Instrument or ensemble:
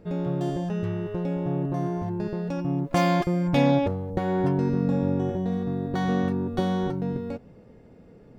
acoustic guitar